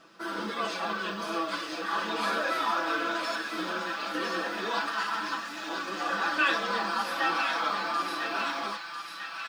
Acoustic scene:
restaurant